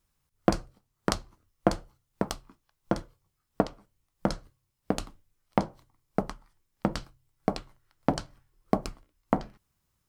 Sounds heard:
walk and footsteps